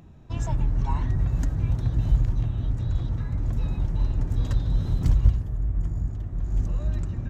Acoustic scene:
car